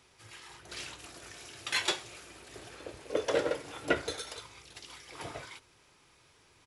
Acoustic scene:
kitchen